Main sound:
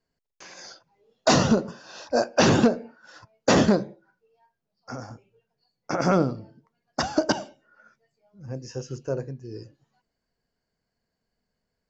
cough